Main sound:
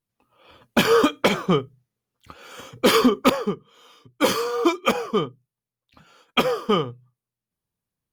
cough